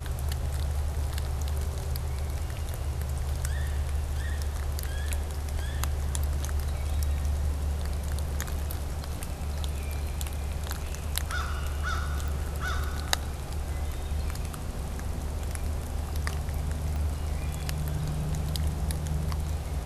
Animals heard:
American Crow, Yellow-bellied Sapsucker